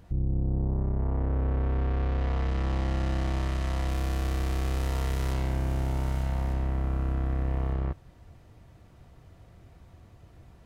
Badass Minimoog bass C4
Same as "Badass Minimoog bass C7" but C4 note is played